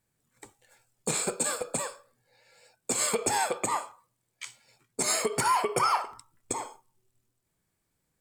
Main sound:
cough